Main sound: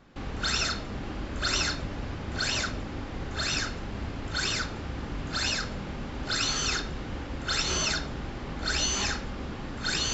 slide rail